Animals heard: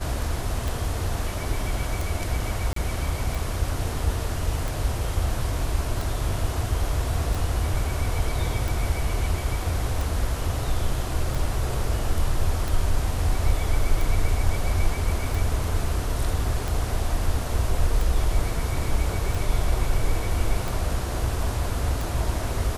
White-breasted Nuthatch